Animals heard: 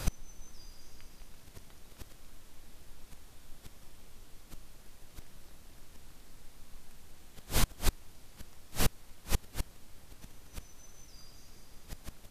Black-throated Green Warbler